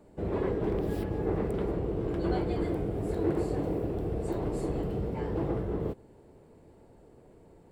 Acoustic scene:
subway